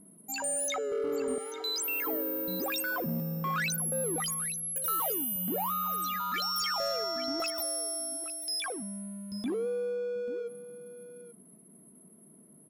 Also i'd like to see the project you're making.
Electro, FX, SunVox, Techno